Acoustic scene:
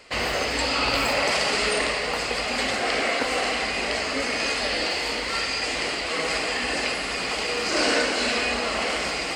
subway station